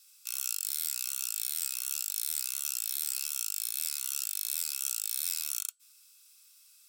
Angel Fly Fish Reel Medium Wind 1
Hardy Angel Fly Fishing Reel winding in line medium speed
clicking, fishing, fly